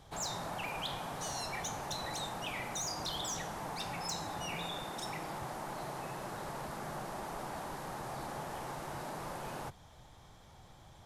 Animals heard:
Gray Catbird